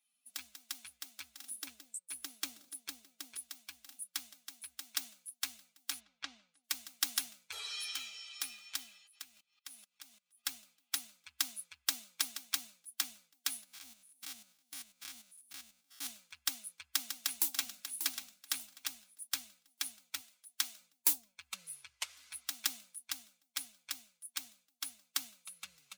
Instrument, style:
drum kit, latin